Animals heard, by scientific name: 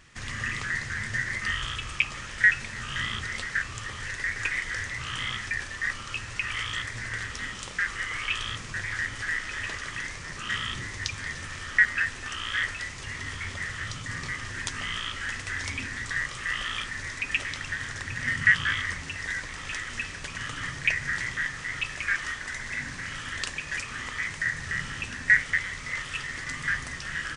Boana bischoffi, Scinax perereca, Sphaenorhynchus surdus